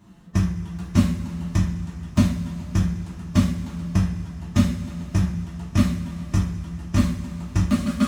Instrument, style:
drum kit, rock